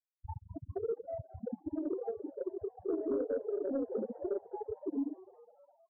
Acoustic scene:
crowded indoor